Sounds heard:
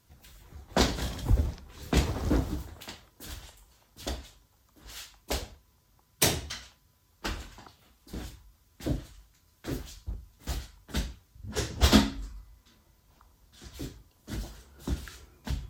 footsteps, light switch, window open close